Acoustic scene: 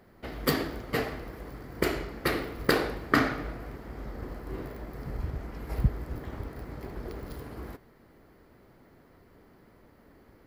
residential area